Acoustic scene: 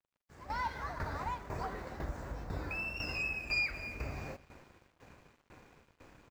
park